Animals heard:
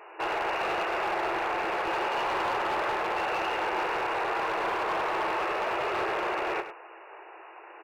Red-eyed Vireo